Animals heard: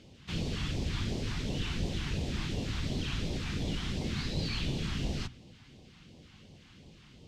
Eastern Wood pewee, Red-eyed Vireo